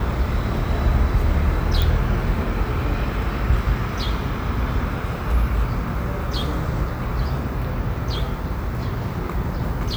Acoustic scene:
residential area